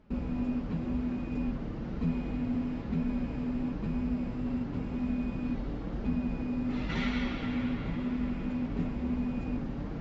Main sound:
slide rail